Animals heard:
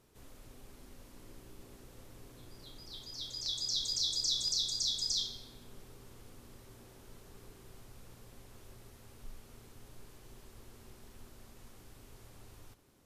Ovenbird